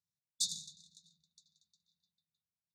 throwing pebbles onto metal10
Contact mic on a large metal storage box. Dropping handfuls of pebbles onto the box.
stones, pebble, pebbles, percussive, metal, impact, stone, percussion, tapping, rubble, clack, contact-mic, gravel, piezo, tap, clacking, rocks, metallic